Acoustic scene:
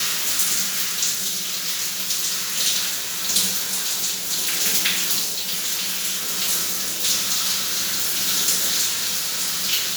restroom